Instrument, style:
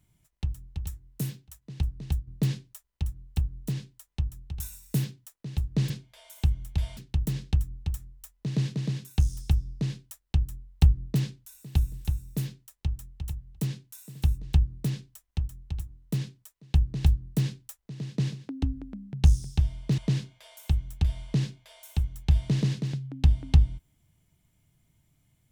drum kit, rock